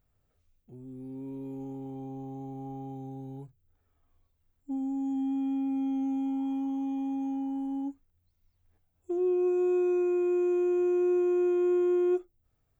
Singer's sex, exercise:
male, long tones